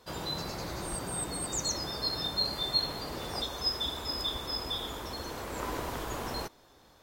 Birds twittering in a suburban forestal park. Good for looping it to a longer sound. Some background noises are included, so it will work as athmosphere, but not as an stand-alone sound. Recorded with Zoom H4N and Canon EOS 600D.
athmosphere, bird, birds, gezwitscher, nature, twitter, twittering, vgel, vogel